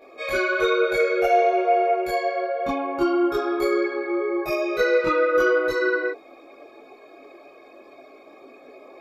Felt Bells Melody
Key of D#m, 100 bpm.